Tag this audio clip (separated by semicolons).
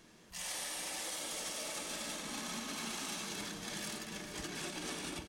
hiss; metal; cloth; object; swish; fabric; slide